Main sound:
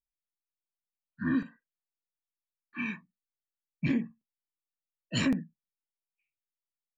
throat clearing